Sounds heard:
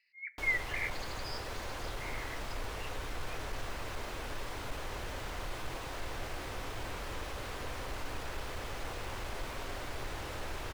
bird, wild animals, animal